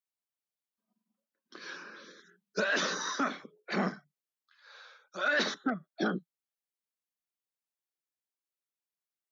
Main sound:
cough